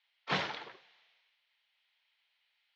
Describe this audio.
Hit Swing Sword Small 3
Small Sword hit/swing effect